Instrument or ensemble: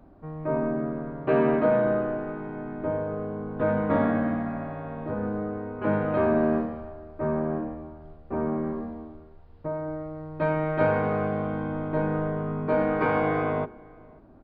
solo piano